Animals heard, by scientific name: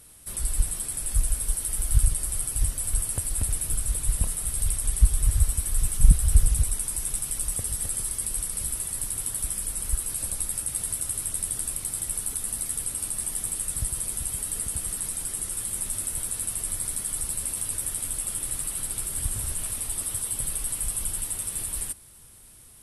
Diceroprocta vitripennis